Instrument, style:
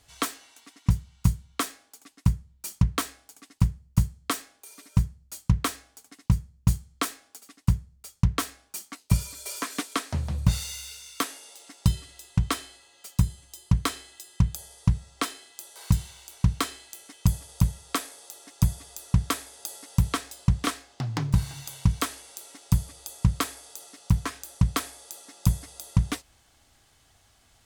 drum kit, rock